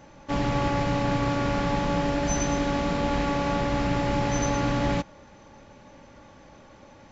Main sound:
fan